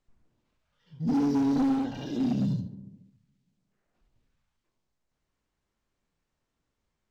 monster sound 2
Drone, Horror, Halloween, Creepy, Sound, Alien, Spooky, Monster, Scary, Evil, Dark, Laugh, Scream, Original